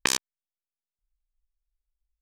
Synth Bass 019
A collection of Samples, sampled from the Nord Lead.